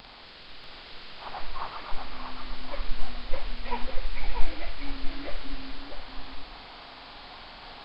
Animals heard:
Band-rumped Storm-Petrel, Hawaiian Petrel